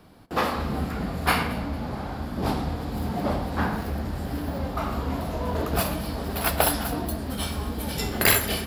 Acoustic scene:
restaurant